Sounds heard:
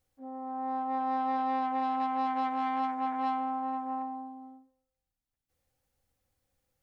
brass instrument, musical instrument, music